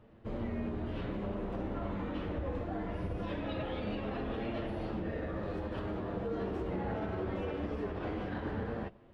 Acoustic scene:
crowded indoor